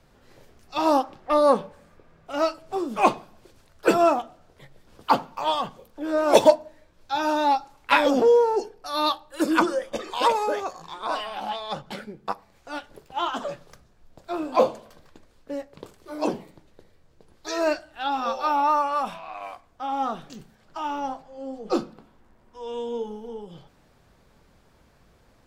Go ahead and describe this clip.
2 men being hit ouch painful comic yelling beatdown
beatdown, hit, ouch